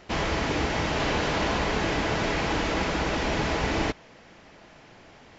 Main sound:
fan